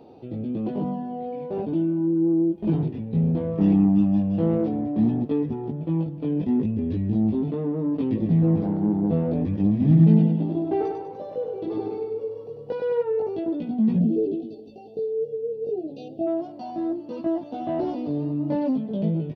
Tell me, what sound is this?
Guitar Jam 2 - S R V Wanna Be 1
I love Stevie Ray Vaughan. This is an attempt. I used a Vox Tonelab with one of the presets, I think Channel #25-ORANGE and a deluxe American Stratocaster. I plugged into a Jamlab 1/4-USB sound card to my computer to record.
blues, fender, guitar, guitar-jam, jam, riff, s-r-v-wanna-be-1, srv, stevie-ray-vaughan, stratocaster